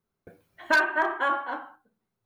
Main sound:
laughter